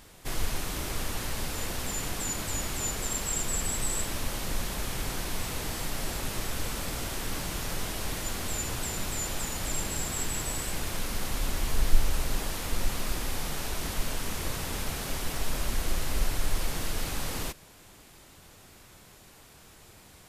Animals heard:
Golden-crowned Kinglet